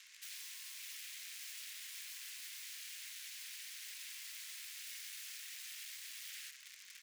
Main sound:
slide rail